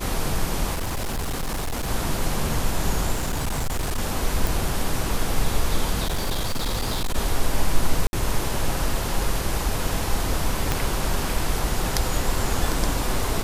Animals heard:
Bay-breasted Warbler, Ovenbird